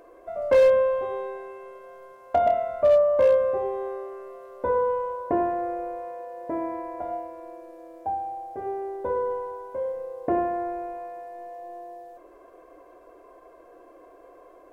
Melodic piano released as part of an EP.